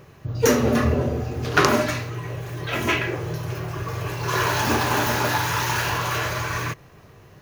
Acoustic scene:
restroom